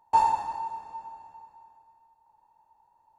jillys sonar
Sonar sound made with granulab from a sound from my mangled voices sample pack. Processed with cool edit 96.